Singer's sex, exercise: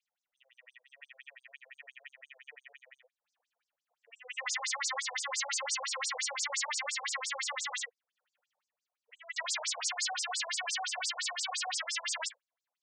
male, long tones